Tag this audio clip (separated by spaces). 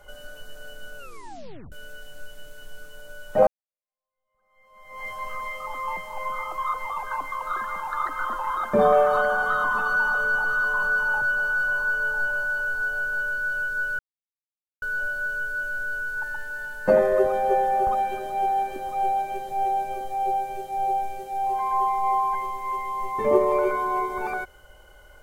ambient melody phrase